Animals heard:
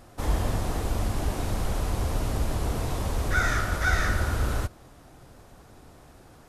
American Crow